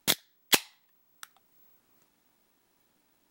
Load Up
cracking a soda can
recorded on my iPhone in FingerBeat
can, click, crack, pop, soda